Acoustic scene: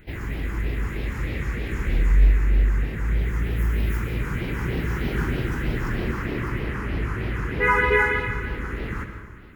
street